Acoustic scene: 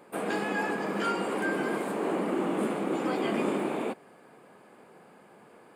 subway